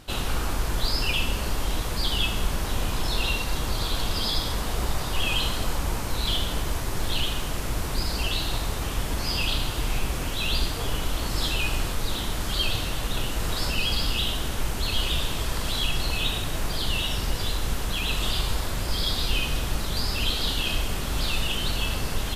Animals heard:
Red-eyed Vireo